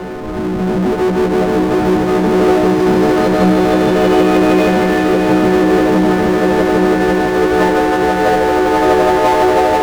guitar ambient
another loop with my guitar this time without distorsion and more peaceful. Edited with Logic.
guitar, ambient, loop